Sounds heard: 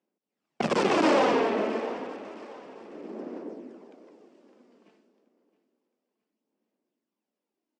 explosion